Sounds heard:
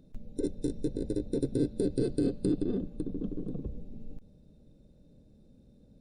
squeak